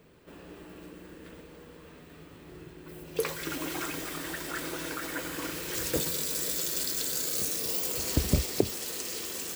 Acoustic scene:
kitchen